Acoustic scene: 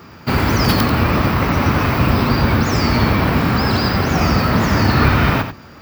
park